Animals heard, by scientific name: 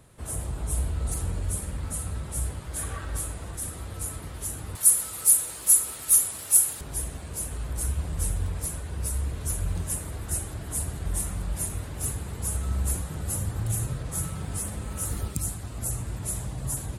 Yoyetta repetens